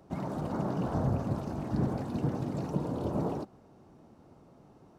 donder water
My first!!
Just some thunder with flowing water in the background and a bird doing some 'singing' ( I believe it's a blackbird).
bird, flowing-water